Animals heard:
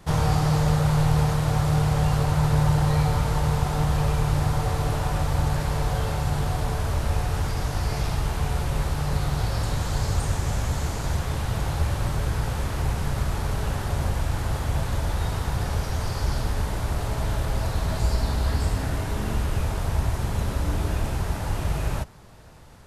Chestnut-sided Warbler, Common Yellowthroat